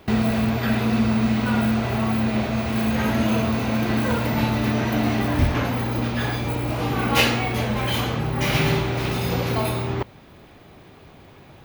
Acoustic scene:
cafe